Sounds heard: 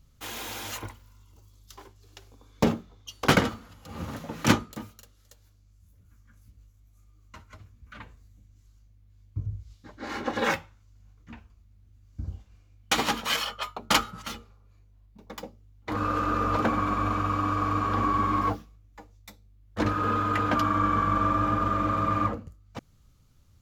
coffee machine, running water